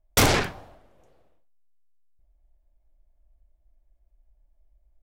Single Gunshot 4.3
An improved version of my "Single Gunshot 4.2" SFX; this one isn't too meaty or filled with irritating reverb as this one, which I believe is also slightly more realistic. Created With Audacity.